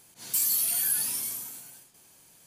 door, open, space hatch, hydraulic
Hydraulic-sounding hatch open. Tripod hydraulic closing recording manipulated EQ and pitch shift plug-ins.
spaceship, door, hatch, sci-fi